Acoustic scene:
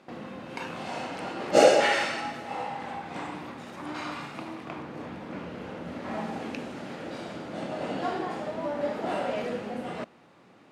restaurant